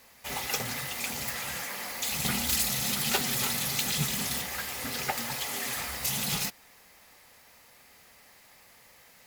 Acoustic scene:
restroom